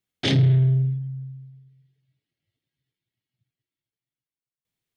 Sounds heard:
guitar, plucked string instrument, musical instrument, music